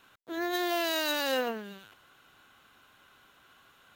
Samples from a FreakenFurby, a circuit-bent Furby toy by Dave Barnes.